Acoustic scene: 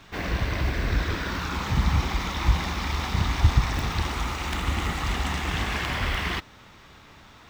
park